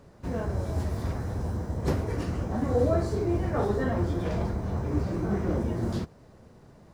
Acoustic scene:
crowded indoor